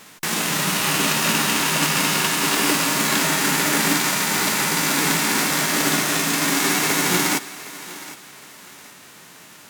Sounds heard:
water tap and faucet, domestic sounds and home sounds